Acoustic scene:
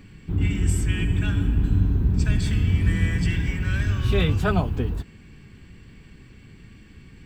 car